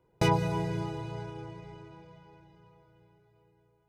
12 ca chord
pitched up hit could use for a happy hardcore riff
chords, hits, one, samples, sounds, synth